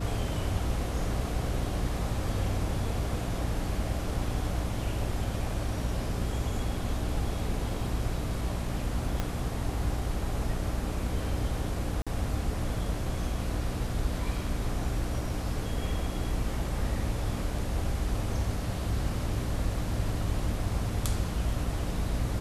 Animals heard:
Blue Jay, Song Sparrow